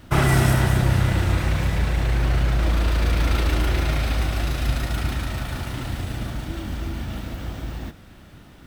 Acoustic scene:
residential area